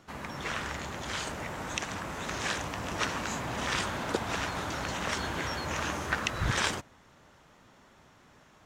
Camera Walking (Gravel)
Walking on gravel field.